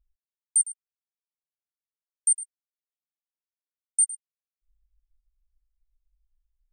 FX - Beep bomb countdown 3
Made with Synth-VST FM8, a simple beep sound for different purposes, like a bomb or any beeping things :)
Comments and ratings welcome :)
beeping, biep, bomb, countdown, FX